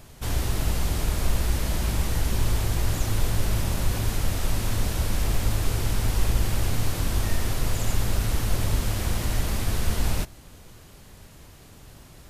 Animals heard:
American Robin